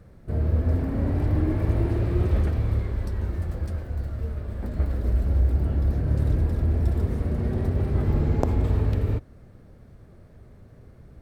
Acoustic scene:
bus